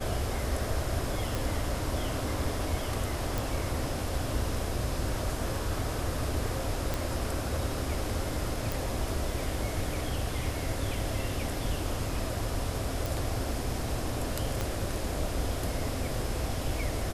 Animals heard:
Northern Cardinal